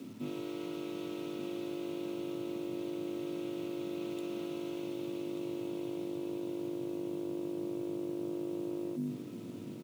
Recorded with Zoom H4. Made with an electric guitar and an amplifier.